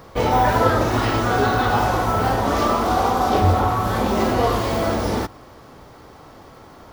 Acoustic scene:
cafe